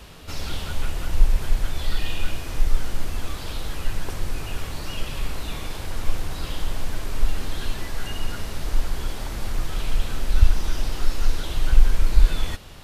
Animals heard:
Chestnut-sided Warbler, Mallard, Red-eyed Vireo, Wood Thrush